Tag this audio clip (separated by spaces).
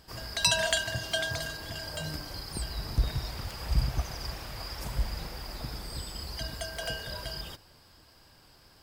campana vaca bell cow vacas ring campanilla bells